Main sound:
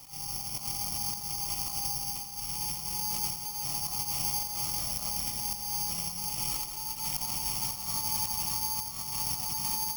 valve